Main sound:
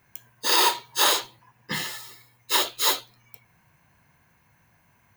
sniff